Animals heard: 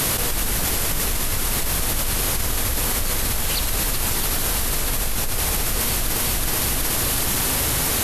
House Finch